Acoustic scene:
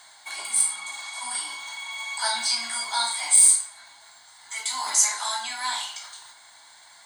subway